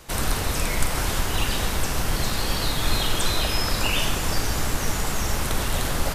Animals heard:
Blackburnian Warbler, Hermit Thrush, Red-eyed Vireo, Veery